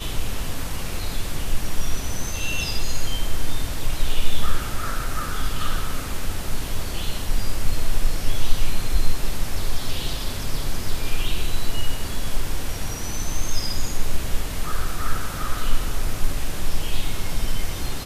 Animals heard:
American Crow, Black-throated Green Warbler, Hermit Thrush, Ovenbird, Red-eyed Vireo